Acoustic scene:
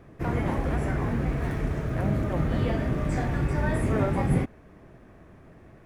subway